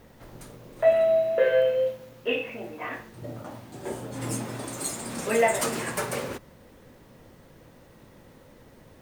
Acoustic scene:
elevator